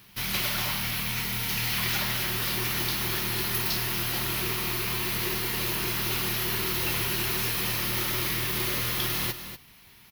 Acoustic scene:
restroom